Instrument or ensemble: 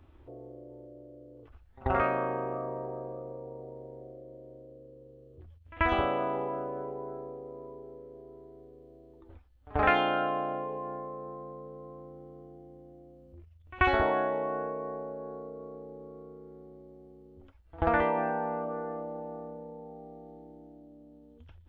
electric guitar